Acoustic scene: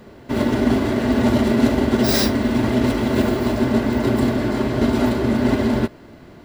kitchen